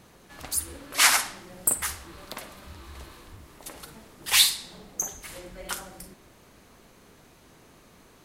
session 3 LBFR Amélie & Bryan [2]
Here are the recordings after a hunting sounds made in all the school. Trying to find the source of the sound, the place where it was recorded...
labinquenais, france, rennes, sonicsnaps